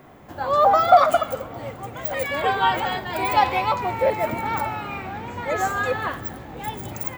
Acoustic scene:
residential area